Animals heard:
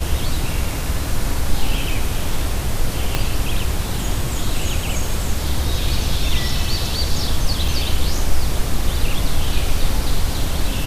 Black-and-white Warbler, Indigo Bunting, Ovenbird, Red-eyed Vireo, Wood Thrush